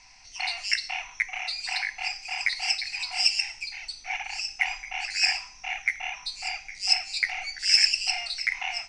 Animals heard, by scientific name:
Boana raniceps, Dendropsophus minutus, Dendropsophus nanus, Pithecopus azureus